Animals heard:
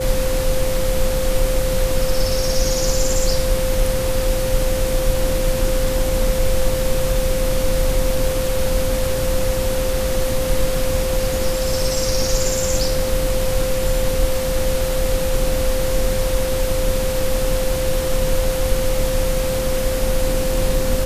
Black-and-white Warbler, Northern Parula